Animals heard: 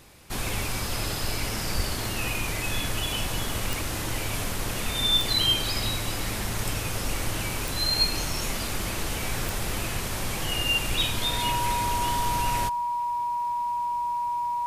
Black-headed Grosbeak, Hermit Thrush, Orange-crowned Warbler